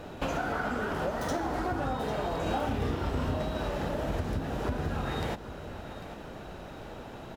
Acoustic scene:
subway station